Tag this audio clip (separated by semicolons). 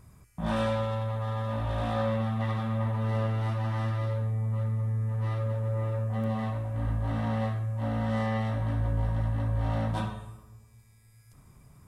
Repeating; electric; engine; metal; metallic; motor; processing; shaver; tank